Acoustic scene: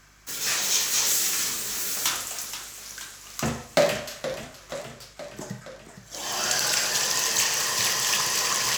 restroom